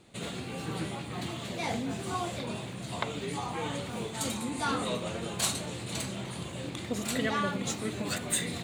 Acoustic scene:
crowded indoor